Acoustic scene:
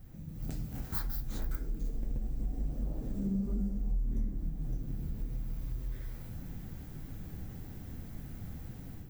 elevator